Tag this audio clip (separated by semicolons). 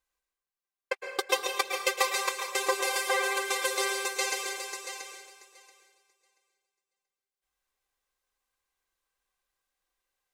this-just-in; news; newscast; music; special-bulletin